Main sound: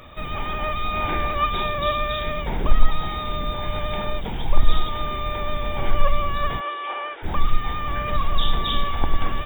mosquito